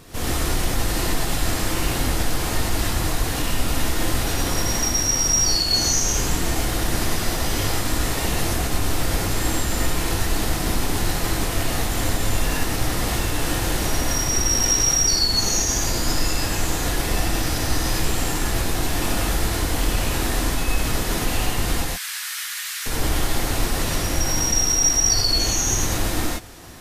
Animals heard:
American Robin, Black-throated Green Warbler, Blue Jay, Cedar Waxwing, Northern Parula, Red-eyed Vireo